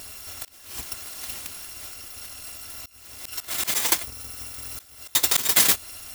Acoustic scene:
kitchen